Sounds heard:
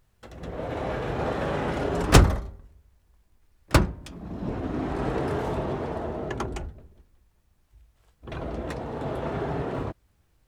sliding door, motor vehicle (road), vehicle, door, domestic sounds and home sounds